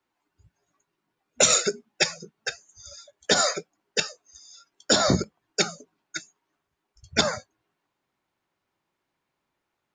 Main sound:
cough